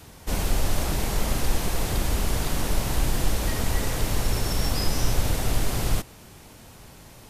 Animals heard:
Black-throated Green Warbler, Blue Jay